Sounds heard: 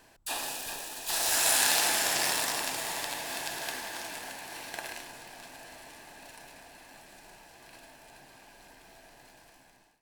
hiss